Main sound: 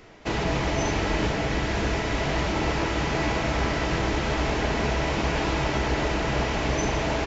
fan